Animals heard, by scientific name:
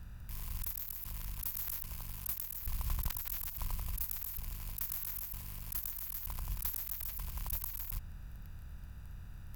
Ephippigerida areolaria